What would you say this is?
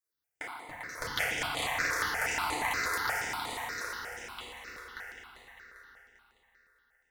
Crowd Clapping 1 1
Clapping, People, Sound, Cheering, Cheer, Clap, Foley, Crows, Person